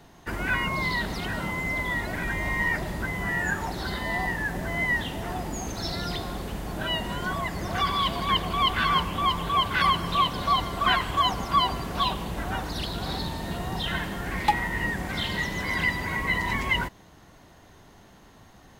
Swedish Spring Morning (2)
Recorded in Kålltorp, Göteborg. Spring 2014